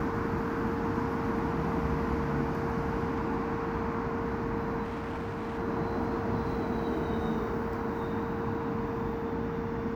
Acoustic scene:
street